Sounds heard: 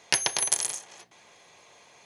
coin (dropping), domestic sounds and home sounds